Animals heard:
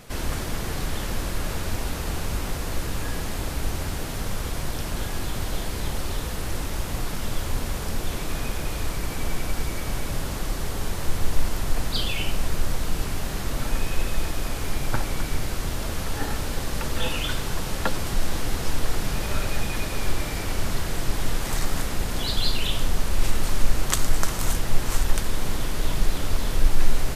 American Robin, Ovenbird, Red-eyed Vireo